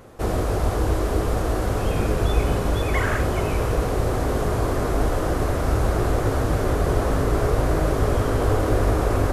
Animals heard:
American Robin, Red-bellied Woodpecker